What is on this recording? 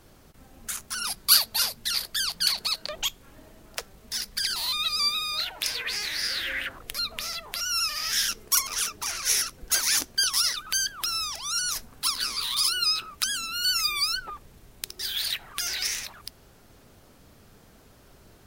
Chillidos Animal
Howl, Rodent, Yell